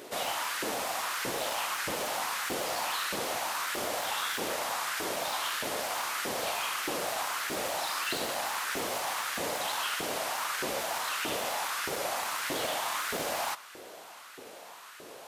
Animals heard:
Red-eyed Vireo